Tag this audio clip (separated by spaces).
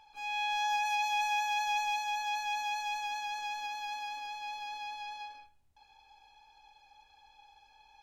violin vibrato arco